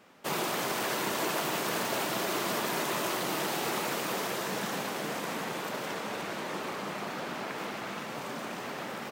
Rushing River Water
Water rushing from a structure on a river.
Early morning, February 21 near Clark Fork River.
River, rushing, water, waterfall